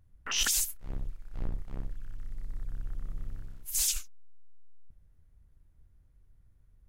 Laser Sword (Ignition/Waving/Putting Away)
Quick audio sequence of a lightsaber-like weapon being ignited, waved around, and being put away. Originally created for a parody sketch.
humming, laser, hum, fi, up, techno, fire, saber, woosh, swing, parody, weapon, light, sci, lightsaber